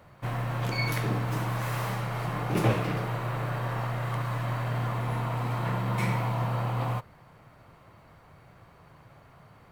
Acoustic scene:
elevator